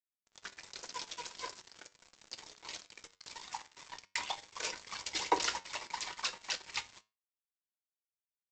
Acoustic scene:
kitchen